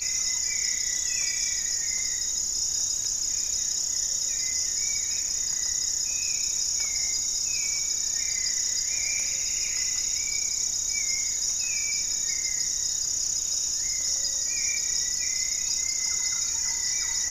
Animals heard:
Goeldi's Antbird, Gray-fronted Dove, Hauxwell's Thrush, Plumbeous Antbird, Rufous-fronted Antthrush, Thrush-like Wren